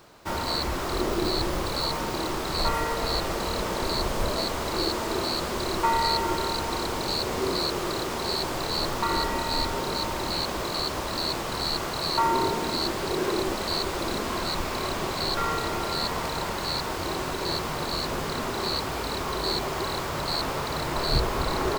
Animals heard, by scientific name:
Eumodicogryllus bordigalensis